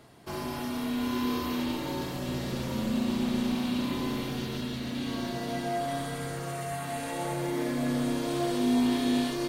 New Orchestra and pad time, theme "Old Time Radio Shows"
ambient, background, oldskool, orchestra, pad, radio, scary, silence, soudscape, strings